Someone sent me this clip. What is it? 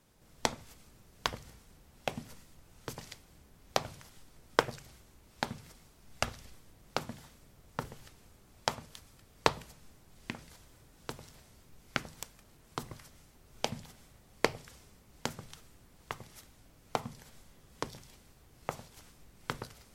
Walking on ceramic tiles: ballerinas. Recorded with a ZOOM H2 in a bathroom of a house, normalized with Audacity.